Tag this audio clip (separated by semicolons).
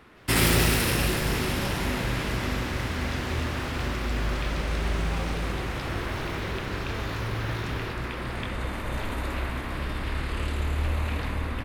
ambience; ambient; atmosphere; binaural; city; confinement; ConfinementSoundscape; corona; covid19; empty-spaces; field-recording; noise; paris; people; soundscape; street; traffic